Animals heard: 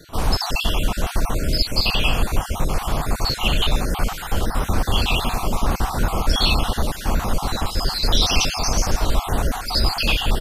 Black-throated Blue Warbler, Red-eyed Vireo